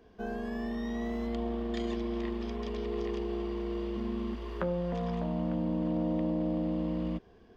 hard(drive)decisions
Combination/Remix was suggested by LimitSnap_Creations. Thanks!!
Stretched and pitched the hdd-sound a little for optimal fit, also some sidechain compression gives the rhodes more space to breath.
ambiance, rheynemusic